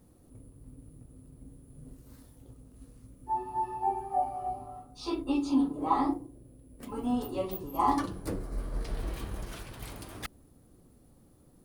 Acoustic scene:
elevator